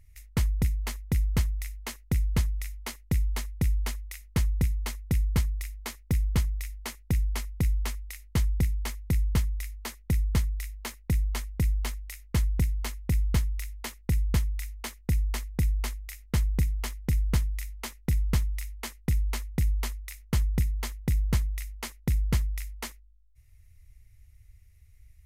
Simple Hip Hop Beat Loop 1
A quick beat I made on FL Studio 11. You can use it for whatever commercial or not but just leave me some credit ;)